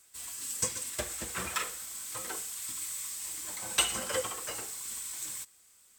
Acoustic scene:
kitchen